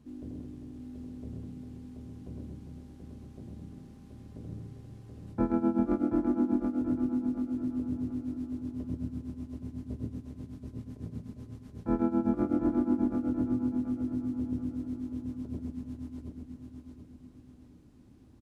I have some books aboutlost civilizations. North American natives, called indians by stupidwhite men, were badly treated by immigrants from Europe. Thousands of natives were killed by the white intruders, who meant they had found new land. The fact that there were 1,000,000 'indians' already living there was